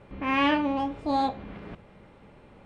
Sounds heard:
speech, human voice